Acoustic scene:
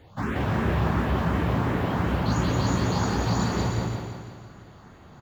residential area